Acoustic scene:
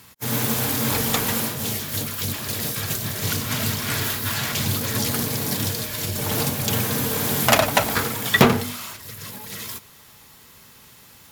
kitchen